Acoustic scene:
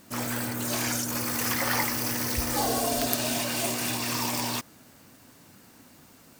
kitchen